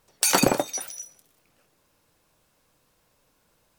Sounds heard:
shatter, glass